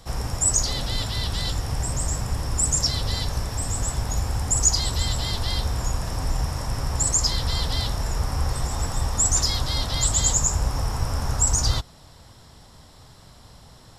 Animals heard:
Black-capped Chickadee